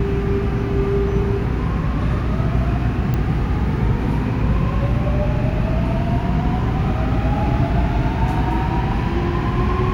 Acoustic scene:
subway station